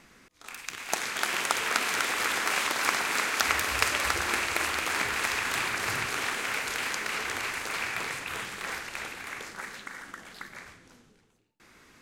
220625-08 FR Applause
Applause in a medium sized theatre / concert hall (8th file).
Sample extracted from the video of the last biennial show held by the school in which my daughter is learning ballet.
Fade in/out applied in Audacity.